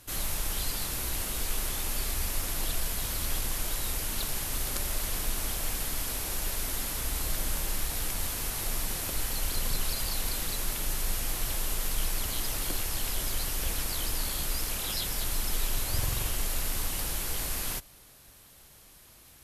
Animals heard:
Eurasian Skylark, Hawaii Amakihi